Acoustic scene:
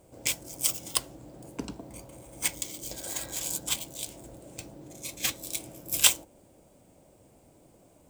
kitchen